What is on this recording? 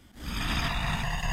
guacamolly hev
Mids 'screech/fade' in... highs pan... sounds like the Devil trying to stop his dump truck.
squeal, screech